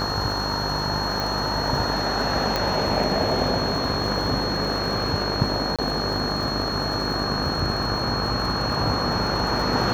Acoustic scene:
street